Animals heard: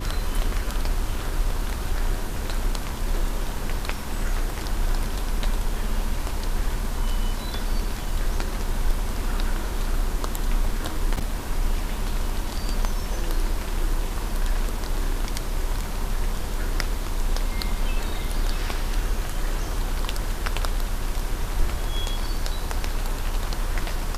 Hermit Thrush, Northern Parula, Ovenbird